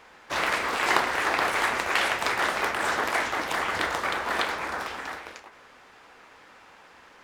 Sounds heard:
applause, human group actions